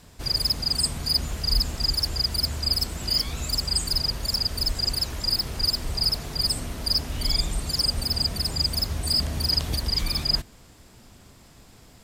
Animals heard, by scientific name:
Gryllus pennsylvanicus